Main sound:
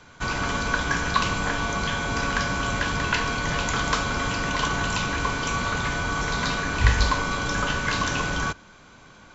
pump